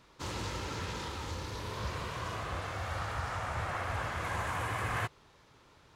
00 - Car across
Sound of cars on the road in suburb.
car, winter, tires, driveby